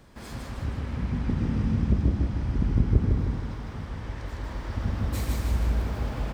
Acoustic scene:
street